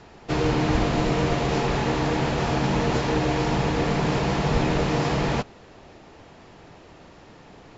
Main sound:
fan